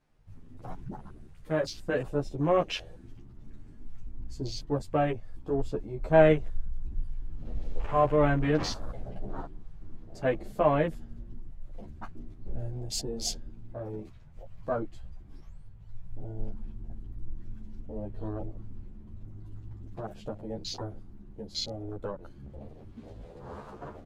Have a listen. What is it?
Small Harbour Ambience